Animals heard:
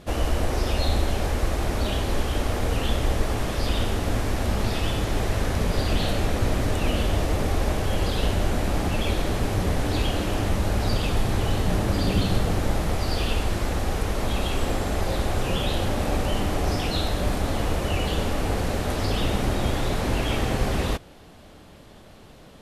Red-eyed Vireo